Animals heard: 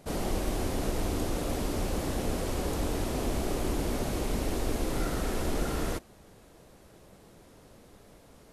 American Crow